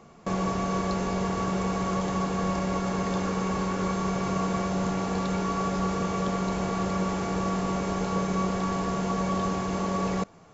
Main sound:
pump